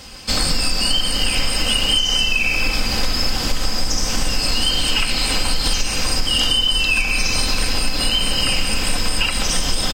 Thailand jungle morning crickets, birds echo +water drops on plants5 full natural
Thailand jungle morning crickets, birds echo +water drops on plants full natural
birds, crickets, drops, field-recording, jungle, morning, Thailand, water